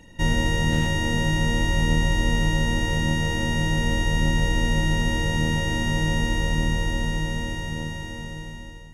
PPG Digital Organ Leadpad E1
This sample is part of the "PPG
MULTISAMPLE 002 Digital Organ Leadpad" sample pack. It is an
experimental sound consiting of several layers, suitable for
experimental music. The first layer is at the start of the sound and is
a short harsh sound burst. This layer is followed by two other slowly
decaying panned layers, one low & the other higher in frequency. In
the sample pack there are 16 samples evenly spread across 5 octaves (C1
till C6). The note in the sample name (C, E or G#) does not indicate
the pitch of the sound but the key on my keyboard. The sound was
created on the PPG VSTi. After that normalising and fades where applied within Cubase SX.
digital, experimental, multisample, ppg